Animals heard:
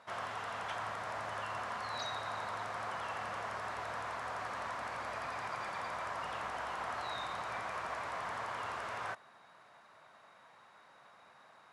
Red-winged Blackbird